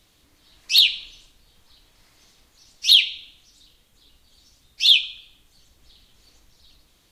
a single sparrow inside a room, with birds outside in the background /gorrion solitario en el interior de una casa, se oyen otros pajaros fuera